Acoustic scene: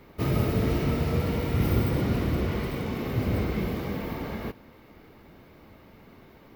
subway station